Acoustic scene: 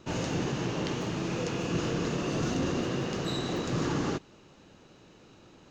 subway station